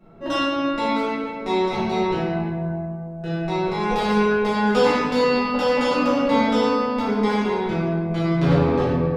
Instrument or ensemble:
acoustic guitar